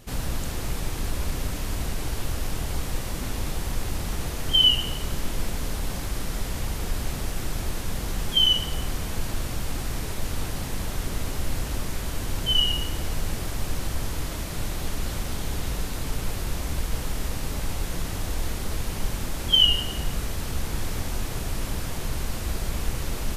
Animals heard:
Hermit Thrush